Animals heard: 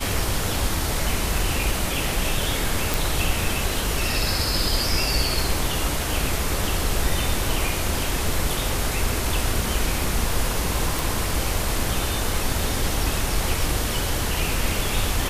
Black-headed Grosbeak, Orange-crowned Warbler